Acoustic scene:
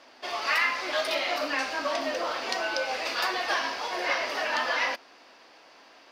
restaurant